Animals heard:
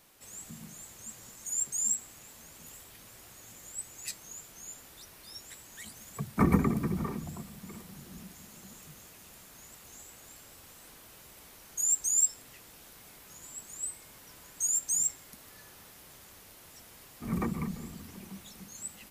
Red-cheeked Cordonbleu